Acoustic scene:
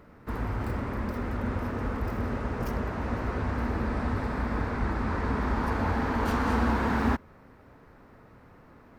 street